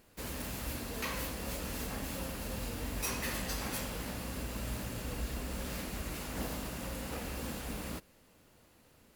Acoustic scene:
restaurant